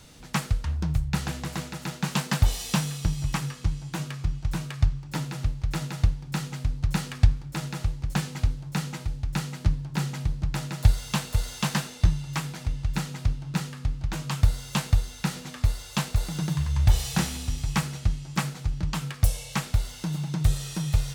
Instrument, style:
drum kit, rock